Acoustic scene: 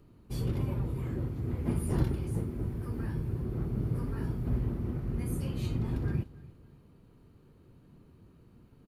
subway